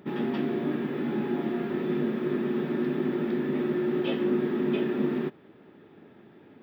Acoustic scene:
subway